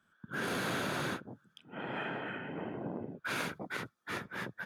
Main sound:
sniff